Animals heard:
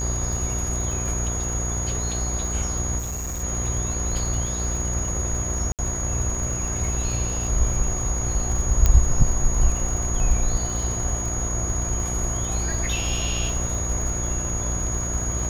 Eastern Phoebe, Northern Cardinal, Red-winged Blackbird